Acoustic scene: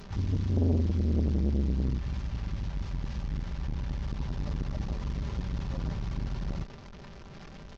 bus